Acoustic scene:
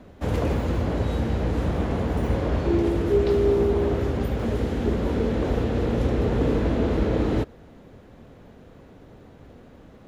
subway station